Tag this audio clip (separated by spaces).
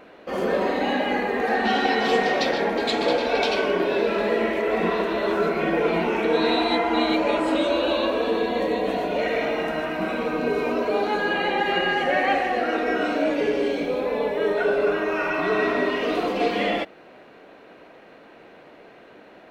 singing chaos field-recording flamenco noise vocal